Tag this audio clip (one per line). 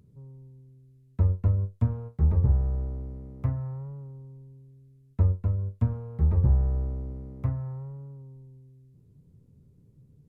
bass-loop
bassloop